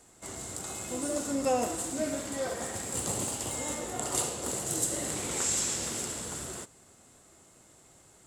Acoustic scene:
subway station